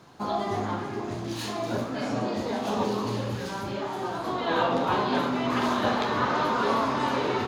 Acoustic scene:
cafe